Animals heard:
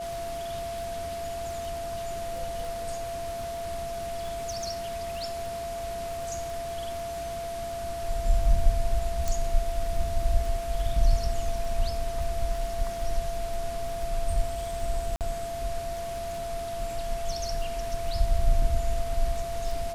House Wren, Rufous-capped Warbler